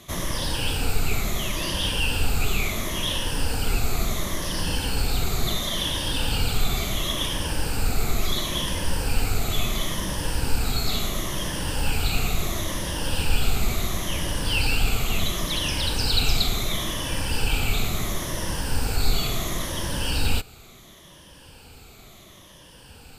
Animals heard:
Black-throated Green Warbler, Ovenbird, Red-eyed Vireo, Scarlet Tanager, Veery